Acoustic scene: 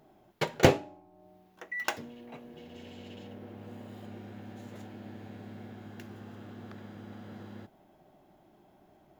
kitchen